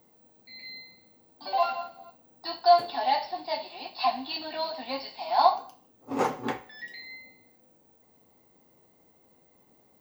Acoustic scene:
kitchen